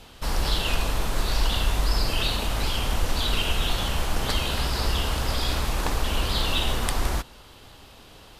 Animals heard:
Red-eyed Vireo